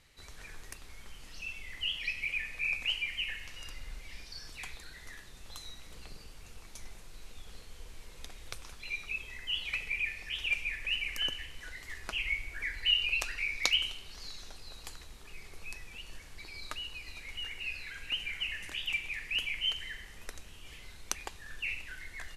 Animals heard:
Hawaii Amakihi, Red-billed Leiothrix, Warbling White-eye